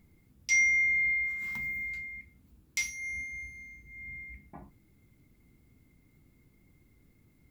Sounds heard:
phone ringing